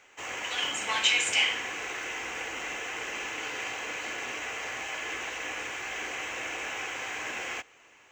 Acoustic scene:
subway